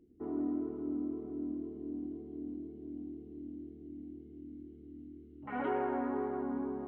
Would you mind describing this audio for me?
DSV1 SuspensfulRhodes07 C# 72bpm
Much love and hope the community can use these samples to their advantage.
~Dream.
Horror, Piano, Reverb, Suspense, Ambient, Chorus, RnB, FX, Blues, Rhodes